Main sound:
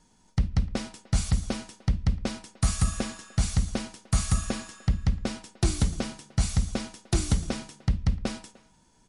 drums